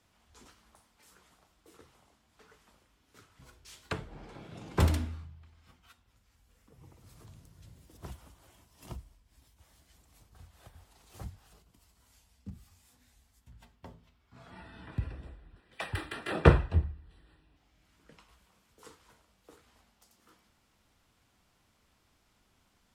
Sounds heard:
footsteps, wardrobe drawer open close